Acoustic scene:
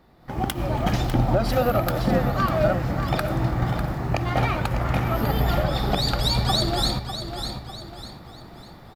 park